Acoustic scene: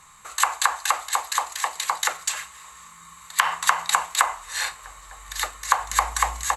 kitchen